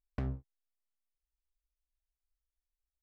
Synth Bass 015
A collection of Samples, sampled from the Nord Lead.
bass, nord, synth, lead